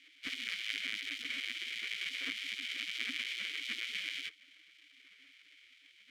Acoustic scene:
park